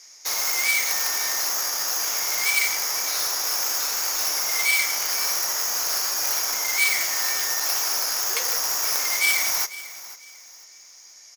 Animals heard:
Amazonian Motmot, Hauxwell's Thrush, Spot-winged Antshrike